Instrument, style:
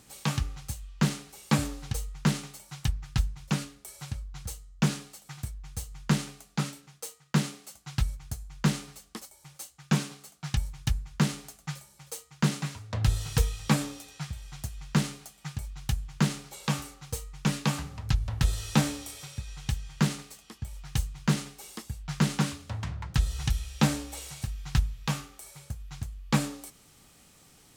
drum kit, rock